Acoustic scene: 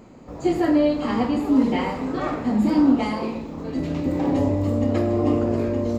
cafe